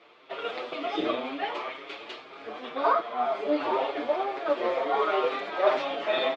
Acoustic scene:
crowded indoor